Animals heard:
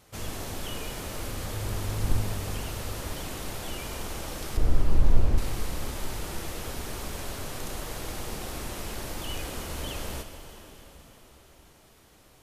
American Robin